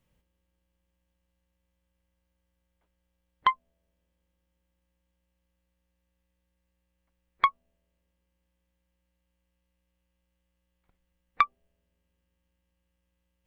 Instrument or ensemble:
electric guitar